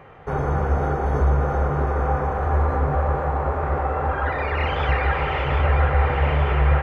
Drones that are most alien like.